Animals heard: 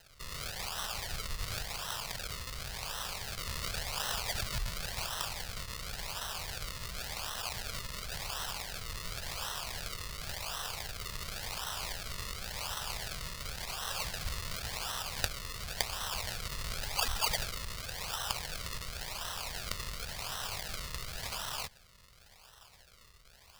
American Robin, Black-throated Green Warbler, Hermit Thrush